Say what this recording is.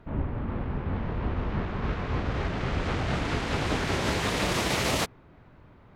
Long stereo panned riser (fade in) effect.